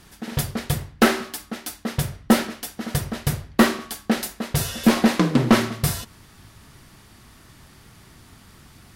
A straight drum beat from the song "The what ifs" played by me.